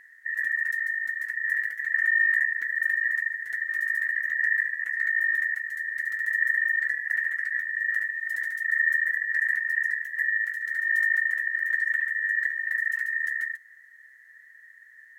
Glitched Oscillations 4
Random rhythmic session of oscillations, screaming and sort of granular feel. Created with Clavia Nord Modular.
[internal filename] 2010 - Faust 3.
digital, electricity, electronic, error, experimental, glitch, granular, modular, noise